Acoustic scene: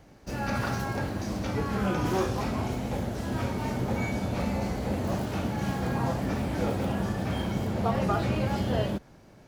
crowded indoor